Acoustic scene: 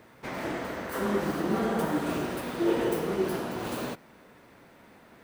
subway station